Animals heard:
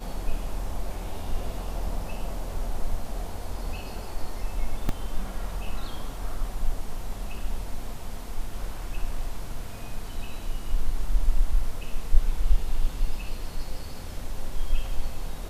Black-throated Green Warbler, Blue-headed Vireo, Hermit Thrush, Red-winged Blackbird, Yellow-rumped Warbler